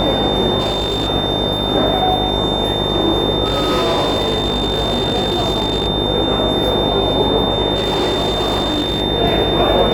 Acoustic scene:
subway station